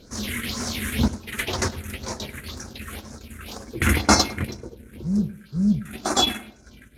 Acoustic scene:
kitchen